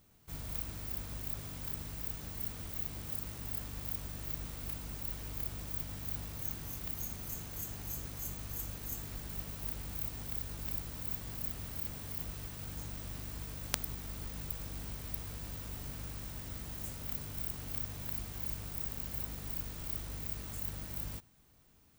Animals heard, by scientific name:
Modestana ebneri